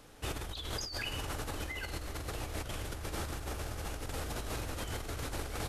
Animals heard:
Gray Catbird